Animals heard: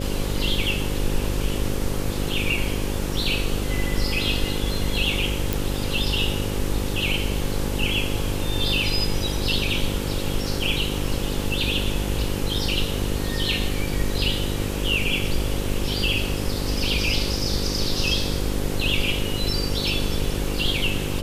Hermit Thrush, Ovenbird, Red-eyed Vireo